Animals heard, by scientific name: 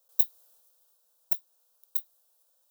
Leptophyes laticauda